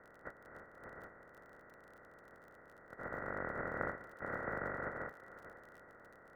este es el sonido de una goma impactando con el suelo, grabado con un movil de alta gama.